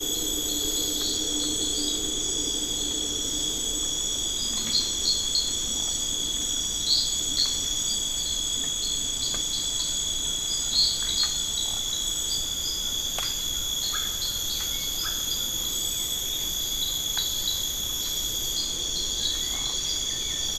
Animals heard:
Black-billed Thrush, Ferruginous Pygmy-Owl